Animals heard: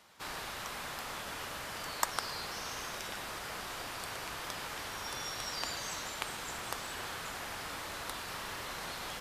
Black-capped Chickadee, Black-throated Blue Warbler, Black-throated Green Warbler, Blackburnian Warbler